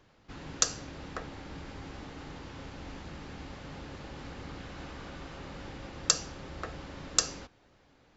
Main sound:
valve